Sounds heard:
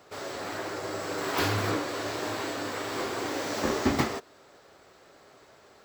vacuum cleaner